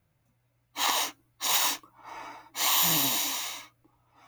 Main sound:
sniff